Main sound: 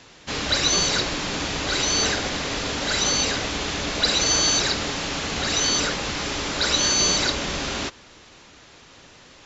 slide rail